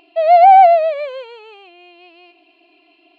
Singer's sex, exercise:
female, scales